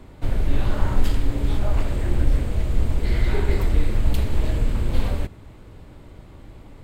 LAX Airport
Recorded December 2006 in Los Angeles Airport LAX
atmosphere, airport, announcement, ambience, field-recording, los-angeles